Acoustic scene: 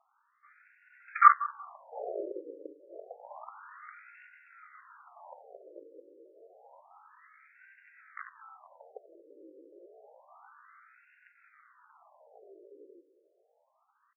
residential area